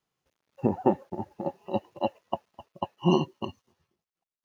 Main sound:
laughter